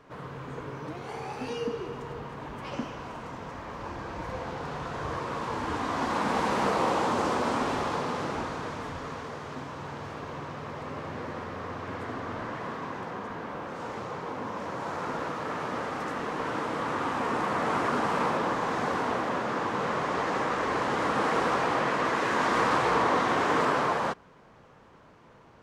Recorded traffic under a bridge with water dripping around me and a homeless man making noise. Recorded to Tascam HDP2